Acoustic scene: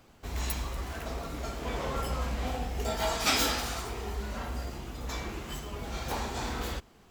restaurant